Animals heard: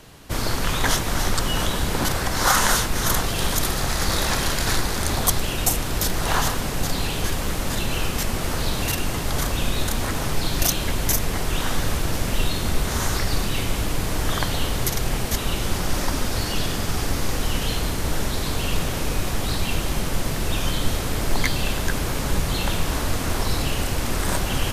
Red-eyed Vireo